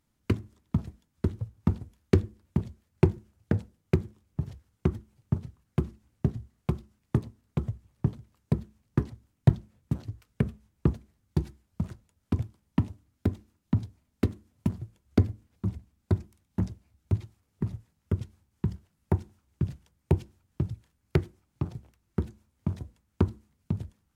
Footsteps Walking On Wooden Floor Fast Pace
Asphalt, Boots, Clothing, Concrete, Fabric, fast-pace, fast-speed, Floor, Foley, Footsteps, Hard-Floor, Hardwood-Floor, Heels, High-Heels, Man, Quiet, Running, Shoes, Sneakers, Staggering, Trainers, Trousers, Walk, Walking, Woman, Wood, Wooden, Wooden-Floor